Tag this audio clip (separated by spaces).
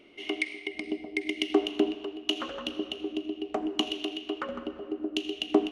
Soundscape World Dark Ethno Cinematic Drum Ambient Drums Music